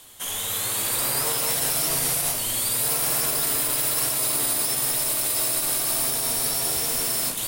Quadrocopter recorded in a TV studio. Zoom H6 XY mics.